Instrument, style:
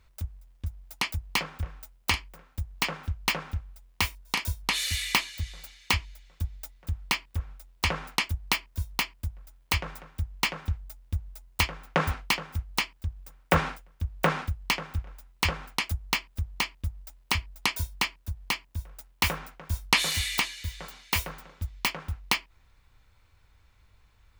drum kit, reggae